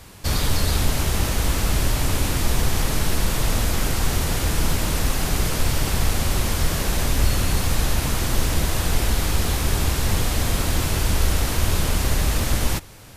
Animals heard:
Ovenbird